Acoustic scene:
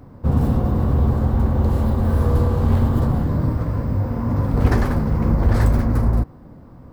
bus